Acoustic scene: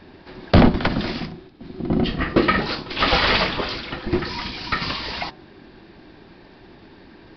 kitchen